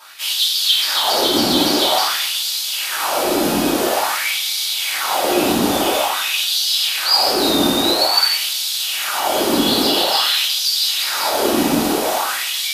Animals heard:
American Robin, Chestnut-sided Warbler, Eastern Wood pewee, Mourning Warbler, Ovenbird, Scarlet Tanager